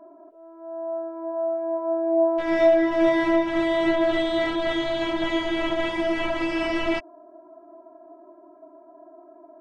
THE REAL VIRUS 07 - GIGANTIC - E5
Big full pad sound. Nice evolution within the sound. All done on my Virus TI. Sequencing done within Cubase 5, audio editing within Wavelab 6.
pad, multisample